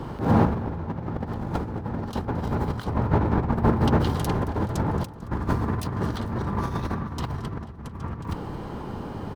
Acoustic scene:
car